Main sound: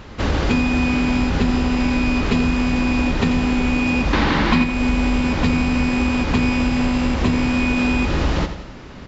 slide rail